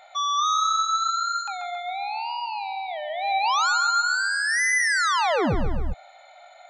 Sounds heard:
musical instrument, music